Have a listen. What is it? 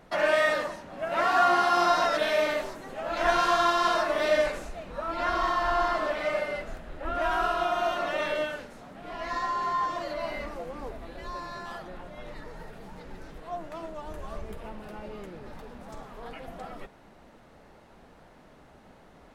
Manifestació PAH: crits lladres
So enregistrat a la manifestació pel dret a l'habitatge a València, convocada per la Plataforma d'Afectades per les Hipotèques.
16 feb 2013
manifestaci, PAH, hipoteques, n, habitatge, imPAHrables, protests, protestes, Valencia, demonstration